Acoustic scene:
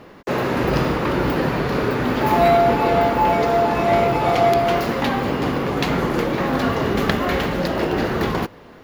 subway station